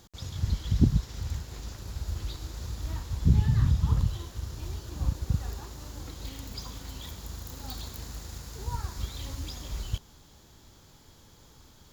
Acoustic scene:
park